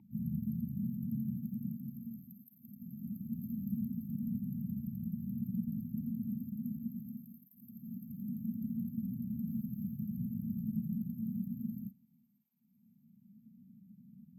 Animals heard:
Red-eyed Vireo